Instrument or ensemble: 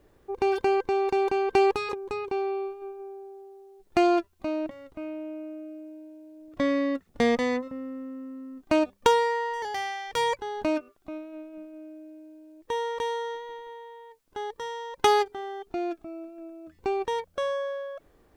acoustic guitar